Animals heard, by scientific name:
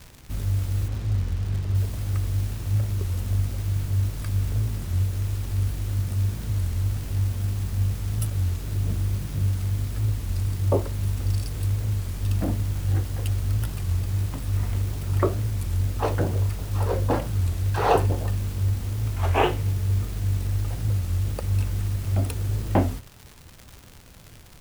Ephippigerida areolaria